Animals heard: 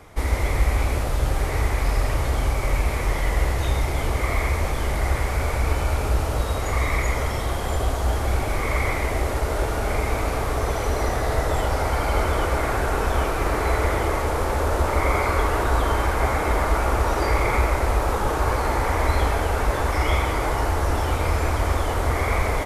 American Robin, Song Sparrow